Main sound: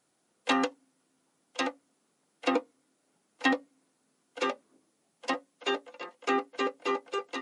violin